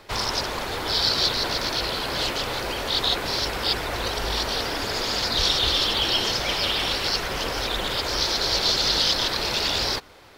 04.River-Nevis-Banks
Sound recording on the banks of river Nevis. Water and singing chaffinch.